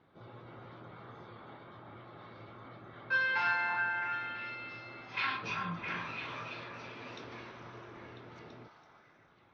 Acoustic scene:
elevator